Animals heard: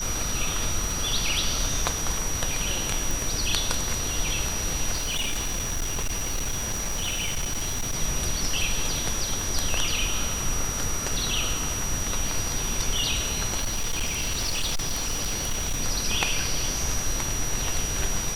Black-throated Blue Warbler, Eastern Wood pewee, Ovenbird, Red-eyed Vireo